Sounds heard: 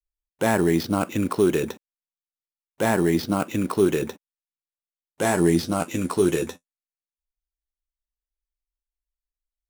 breathing, respiratory sounds